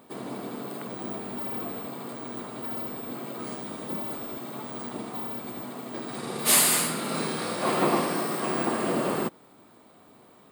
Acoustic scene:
bus